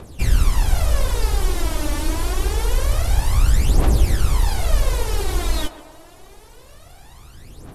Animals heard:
Eastern Phoebe, Veery